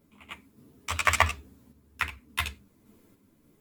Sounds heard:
keyboard typing